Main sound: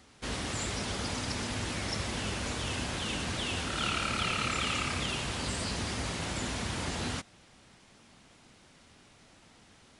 bird chirp